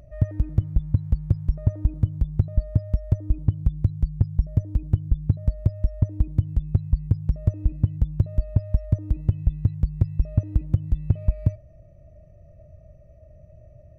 Max Msp + Korg ms20